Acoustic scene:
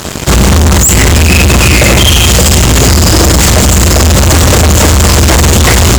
park